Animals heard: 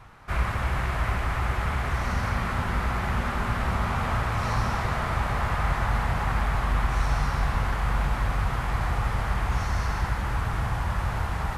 Gray Catbird